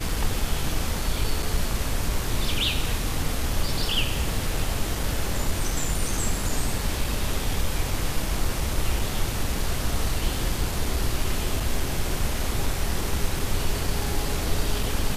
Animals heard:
Blackburnian Warbler, Red-eyed Vireo